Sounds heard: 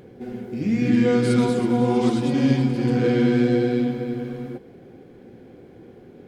singing, musical instrument, human voice, music